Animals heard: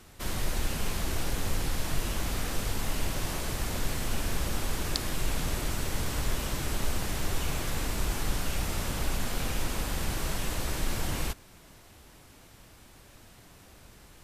Red-eyed Vireo